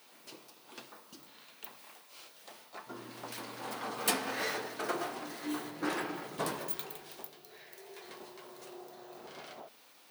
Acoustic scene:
elevator